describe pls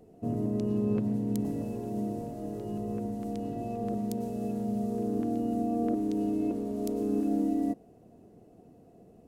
Mist rises from the imaginary shores of the electric piano.
ambient, glitch, rhodes